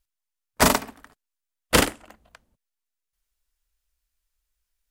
Suitcase Latch
Here is the sound of a suitcase being opened by it's latches
close, closing, door, handle, latch, lock, open, shut, slam, suitcase, trunk